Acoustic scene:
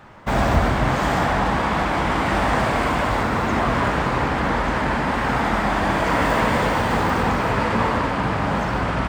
street